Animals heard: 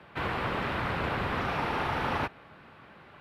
Red Squirrel